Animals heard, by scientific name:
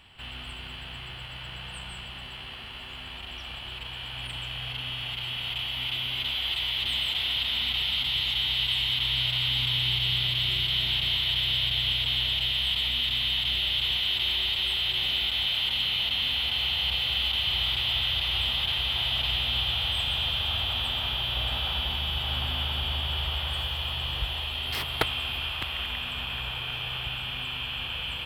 Diceroprocta grossa